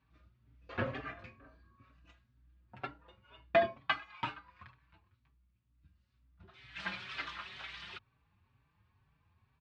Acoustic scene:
kitchen